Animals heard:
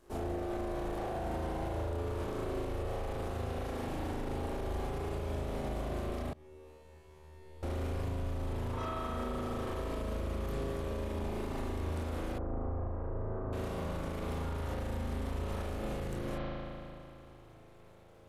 Canada Goose